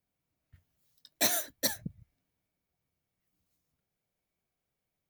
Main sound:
cough